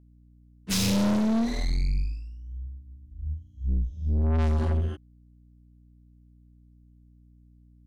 BLASTING, FLABBY, SPACE, FLY-BY. Outer world sound effect produced using the excellent 'KtGranulator' vst effect by Koen of smartelectronix.